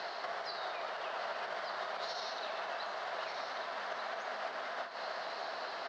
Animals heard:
Gray Catbird